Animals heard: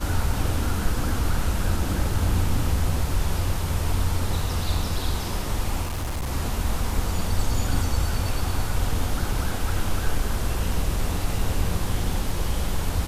Blackburnian Warbler, Dark-eyed Junco, Ovenbird